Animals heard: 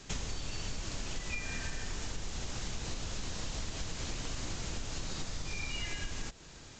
Red-eyed Vireo, Wood Thrush